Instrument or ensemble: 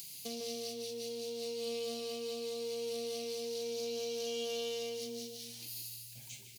tenor saxophone